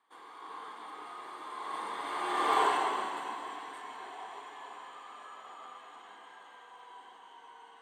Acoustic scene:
subway